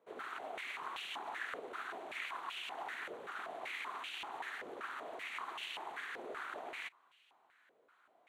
Murmuring, babbling, burbling and brawling brooks in the Black Forest, Germany.OKM binaurals with preamp into Marantz PMD 671.
water, forest, flowing, brook, creek